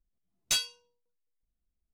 Anvil Hit 2
An anvil being struck by a metal hammer.
hit, metal, impact, anvil, smithing, strike, industrial